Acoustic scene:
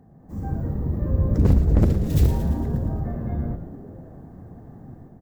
car